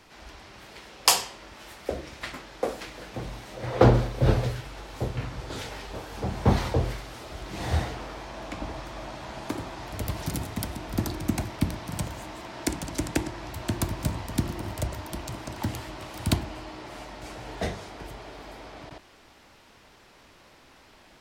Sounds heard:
footsteps, keyboard typing, light switch